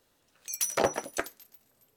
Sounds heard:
shatter, glass